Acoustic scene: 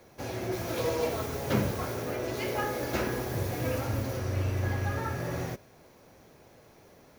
cafe